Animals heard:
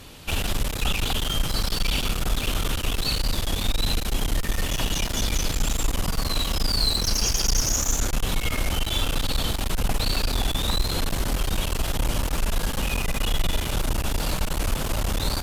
Black-throated Blue Warbler, Blackburnian Warbler, Eastern Wood pewee, Hermit Thrush, Red-eyed Vireo